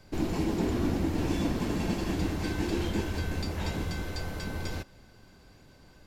Diesel Locomotive cranking it up in the Oakland Rail Yards.
locomotive, Train